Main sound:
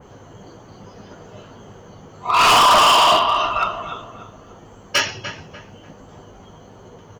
sigh